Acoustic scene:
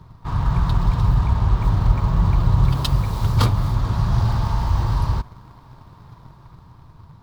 car